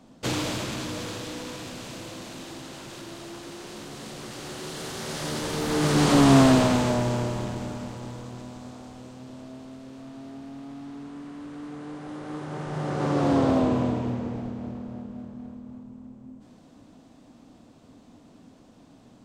Car rounding short circuit
Three examples of what sounds kind of like a rally car passing from right to left; the 'road' appears to get drier with each pass. Small turning circle, which is centred approximately twenty metres directly out in front. This sound was generated by heavily processing various Pandora PX-5 effects when played through an Epiphone Les Paul Custom and recorded directly into an Audigy 2ZS.
circling-car, passing